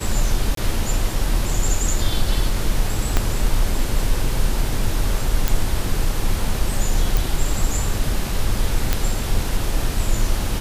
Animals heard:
Black-capped Chickadee